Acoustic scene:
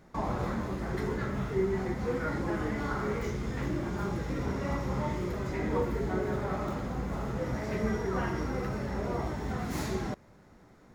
crowded indoor